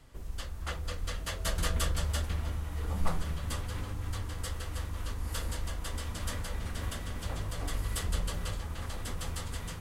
Going down from 5th to ground in an elevator.
Recorded with a Zoom H4N, edited with Audacity under Ubuntu Debian Gnu Linux.